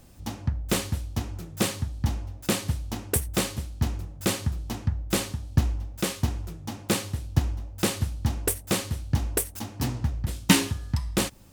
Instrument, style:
drum kit, rock